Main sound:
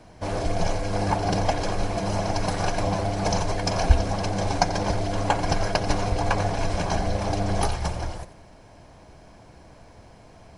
washing machine